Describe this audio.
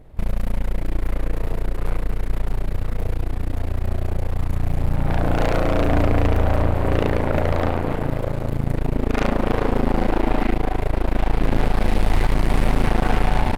Paris Helicopter from Paris Balcony
Binaural recording from my balcony in Paris, a Helicopter is flying circles near my flat.
it is a bit rainy
n.b. this is a BINAURAL recording with my OKM soundman microphones placed inside my ears, so for headphone use only (for best results)
ambiance, ambience, ambient, atmosphere, background-sound, binaural, city, confinement, corona, covid19, empty-spaces, engine, field-recording, helicopter, paris, rain, rainy, soundscape